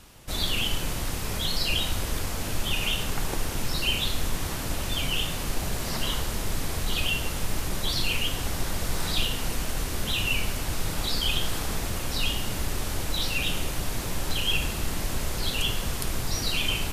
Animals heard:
Red-eyed Vireo